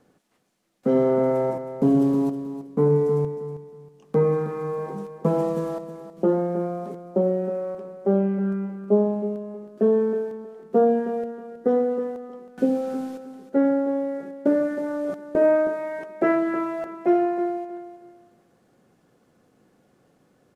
Piano sounds - individual keys as named